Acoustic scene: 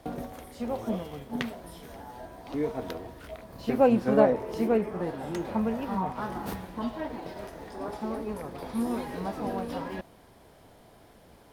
crowded indoor